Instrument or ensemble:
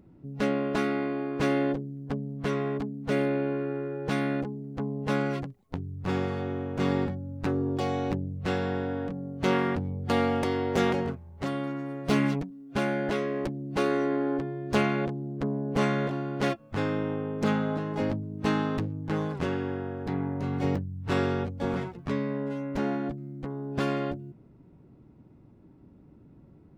acoustic guitar